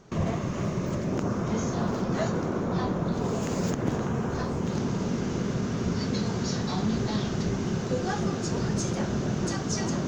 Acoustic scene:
subway